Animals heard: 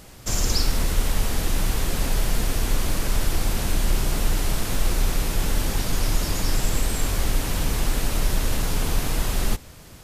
Blackburnian Warbler, Northern Parula